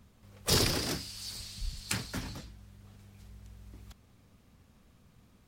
balloon noise deflated
ballon, clown, delated, funny, noise, party